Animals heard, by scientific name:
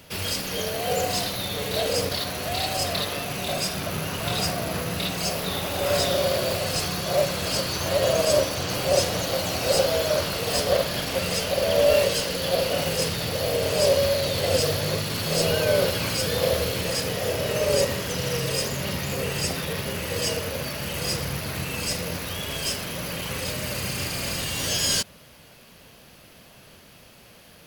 Acanthoventris drewseni